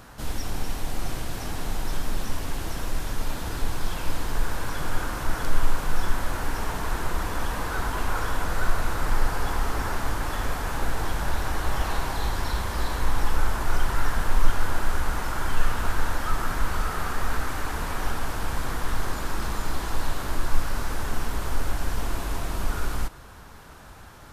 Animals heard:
Ovenbird, Unknown Mammal